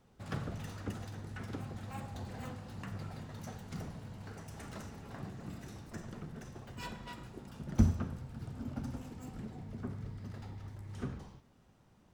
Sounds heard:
sliding door, door, domestic sounds and home sounds